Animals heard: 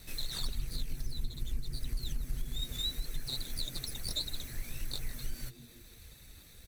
Eurasian Skylark